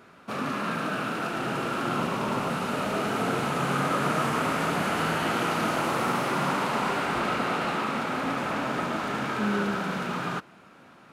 SF Sideshow
San Francisco Sideshow, 16th and Potrero
Sideshow (automobile exhibition) from Wikipedia;
"A sideshow is an informal demonstration of automotive stunts now often held in vacant lots, and public intersections, most often in the East Bay region of the San Francisco Bay Area, United States. Sideshows first appeared in Oakland, California in the 1980s as informal social gatherings of youth. Common activities at sideshows include doughnuts and ghostriding. The latter involves driving a car, opening the door and climbing out, blasting off, sometimes onto the hood, sometimes standing or dancing next to the car while the car continues to roll. Violent incidents, including fights and shootings, sometimes occur at the events."
auto, automobile, burning-rubber, car, car-chase, doughnuts, drag, drive, driving, engine, ghostriding, motor, muscle-car, race, racing, rev, revving, ride, San-Francisco, screech, sideshow, skid, speed, spin, spinning, stunt, tire, tires, trick, vehicle